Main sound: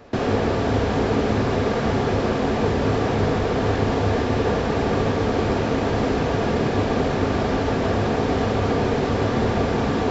fan